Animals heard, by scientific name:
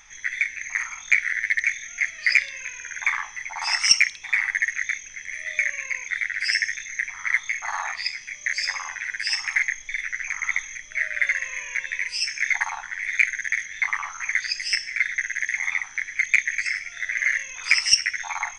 Dendropsophus minutus, Phyllomedusa sauvagii, Physalaemus albonotatus, Pithecopus azureus